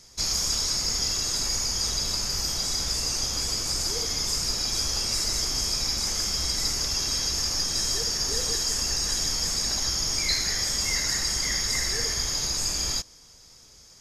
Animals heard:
Amazonian Motmot, Buff-throated Woodcreeper, Thrush-like Wren, unidentified bird